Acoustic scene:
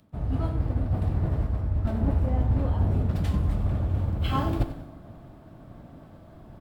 bus